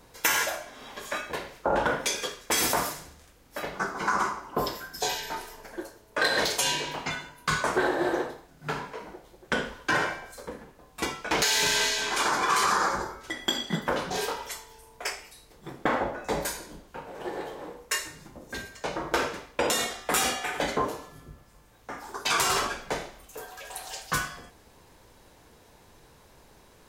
ambience foley kitchen
foley, kitchen, ambience